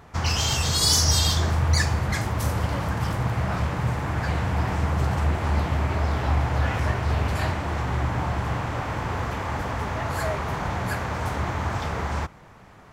A group of Dusky Langur Monkeys chasing each other around their exhibit and squeaking. Recorded with a Zoom H2.
monkey, field-recording, playing, primates, zoo, squeak, langur